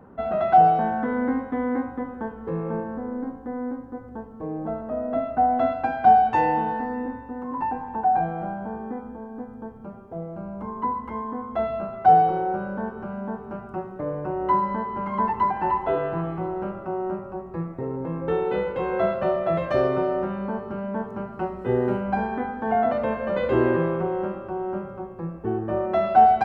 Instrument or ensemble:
solo piano